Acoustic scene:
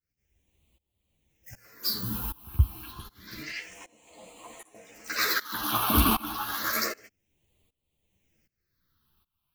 restroom